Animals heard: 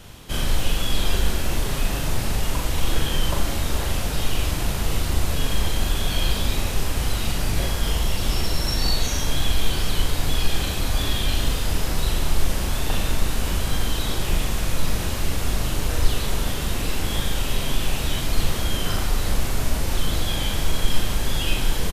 Black-throated Green Warbler, Blue Jay, Red-eyed Vireo